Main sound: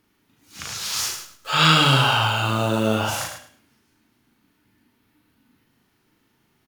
sigh